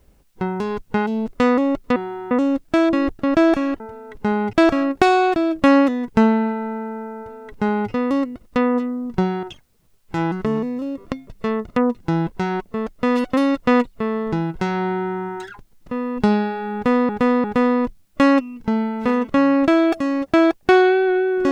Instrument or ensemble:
acoustic guitar